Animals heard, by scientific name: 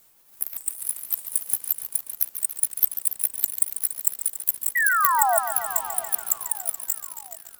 Decticus albifrons